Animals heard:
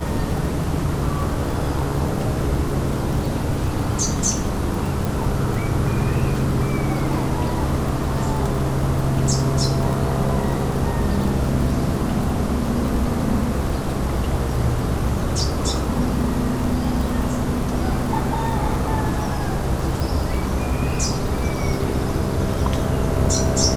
Rufous-capped Warbler